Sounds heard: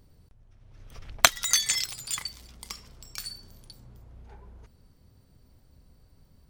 shatter, crushing, glass